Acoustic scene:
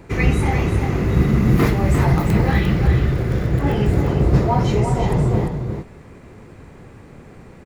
subway